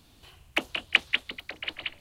Ice Crack 9
break, crack, foley, ice, ice-crack, melt